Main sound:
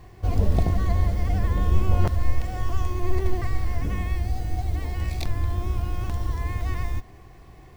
mosquito